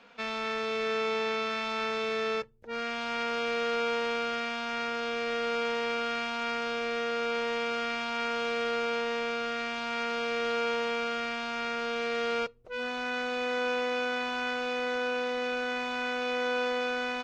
Samples of all keys and drones separately from a harmonium. Recorded in the Euterpea Studio at Yale University's Department of Computer Science. Some equalization applied after recording.